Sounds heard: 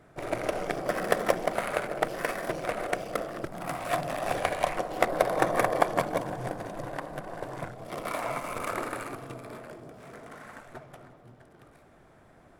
skateboard, vehicle